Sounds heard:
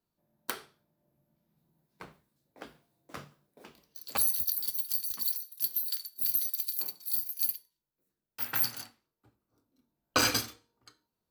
cutlery dishes, footsteps, keychain, light switch